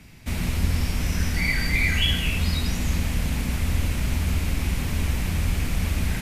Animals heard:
Black-throated Green Warbler, Swainson's Thrush